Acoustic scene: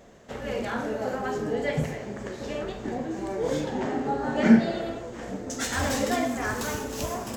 crowded indoor